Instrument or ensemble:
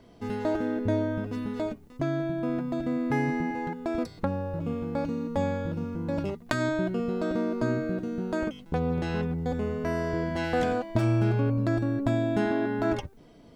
acoustic guitar